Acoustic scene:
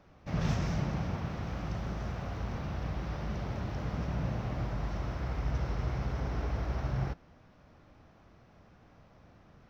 residential area